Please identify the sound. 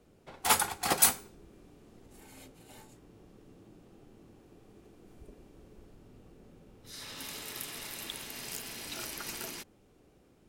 Kitchen.Dishes.Sink.Fussing
Me fussing in my friend's kitchen. Plates being scraped, stacked and clinking at close proximity. Includes Cutlery and glasses as well. Water running lightly at first, then off, then with more pressure. Recorded on a Zoom h4.
cutlery-clinking, Washing-dishes